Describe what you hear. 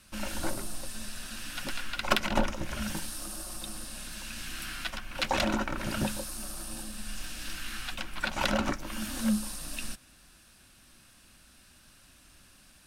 Just a regular coffee machine.
recording equipment used - pro tools, mbox 3 and sE Electronics X1
koffein, kaffekokare, kaffe, kettle, cofe, machine